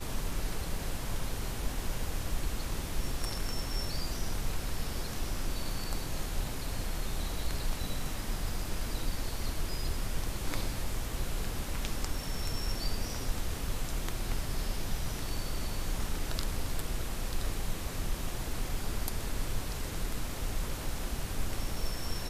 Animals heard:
Black-throated Green Warbler, Winter Wren